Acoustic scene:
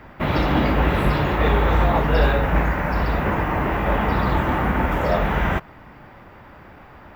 residential area